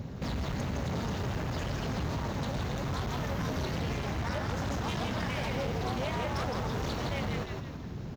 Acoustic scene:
park